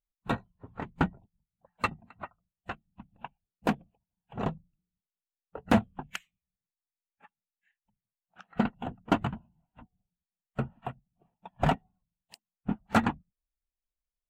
Store Cans Clunking
ambience, can, checkout, clink, clunk, cooling, crinkle, food, produce, store